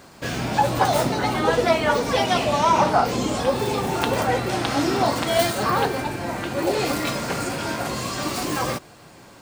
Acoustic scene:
crowded indoor